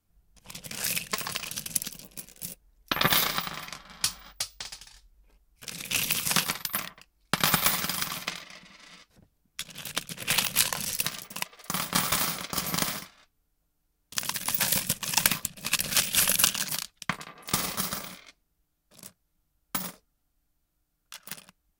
Searching coins.
{"fr":"Pièces de monnaie","desc":"Chercher des pièces.","tags":"piece monnaie argent sous"}